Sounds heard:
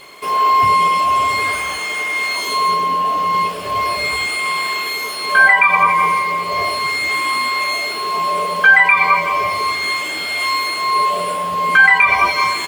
phone ringing, vacuum cleaner